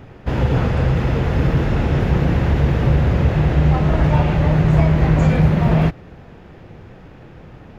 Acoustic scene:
subway